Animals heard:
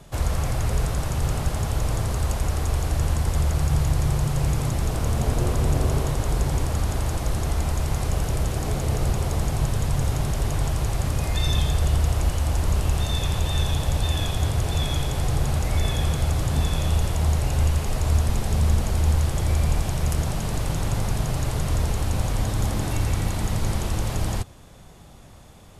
Blue Jay